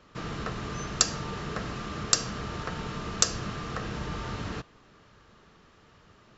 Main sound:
valve